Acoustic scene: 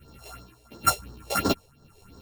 kitchen